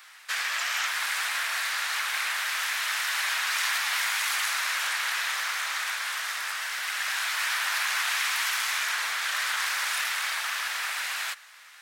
Jää, jäähileet aallokossa / Ice, frostworks clinking among waves
Jäähileet aaltoilevat rantaan. Jään kilinää ja sihinää aaltojen tahdissa.
Paikka/Place: Suomi / Finland / Lapinlahti, Varpaisjärvi
Aika/Date: 01.01.1995